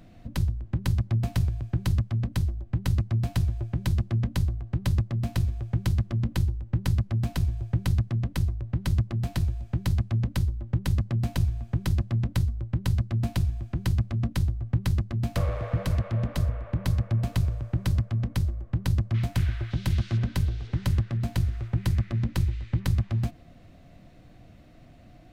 Rolling Techno.
Synths:Ableton live,Kontakt,Reason,Silenth1.
Bass, Beat, Clap, Dance, Drum, Drums, EDM, FX, HiHat, House, Kick, Loop, Minimal, Music, original, Snare, Stab, Techno